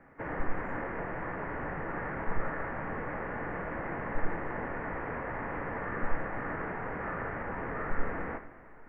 Forest Aspen Dawn Wind Ligh
recorded early summer morning in Whiteshell Provincial Park in Manitoba Canada. I would appreciate feedback in regards to quality as I intend on recording and adding more sounds this pack soon.
ambience, forest, light, wind